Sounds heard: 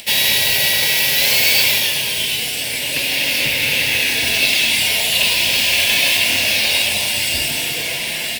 vacuum cleaner